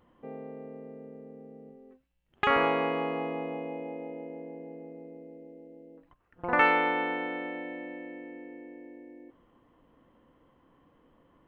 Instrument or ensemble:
electric guitar